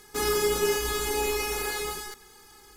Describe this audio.
Square wave rising from A to slightly sharp with some modulation thrown in rendered in Cooldedit 96. Processed with various transforms including, distortions, delays, reverbs, reverses, flangers, envelope filters, etc.
digital, synth, synthetic, wave